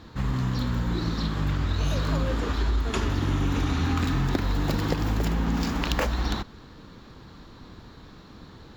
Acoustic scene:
street